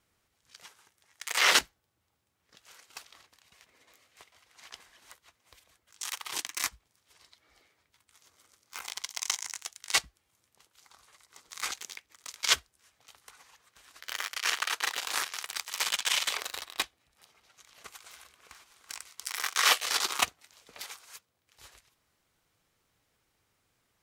Pulling apart and handling a piece of Velcro. Mono recording from shotgun mic and solid state recorder.